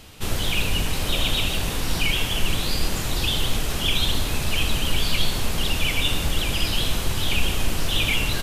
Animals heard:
Red-eyed Vireo